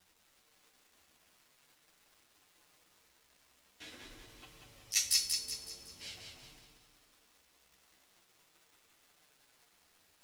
The sound of an alien lizard eye blinking, could also be a metallic click
metallic, click, blink, eye, lizard